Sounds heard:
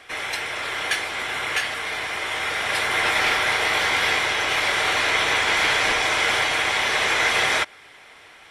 frying (food), domestic sounds and home sounds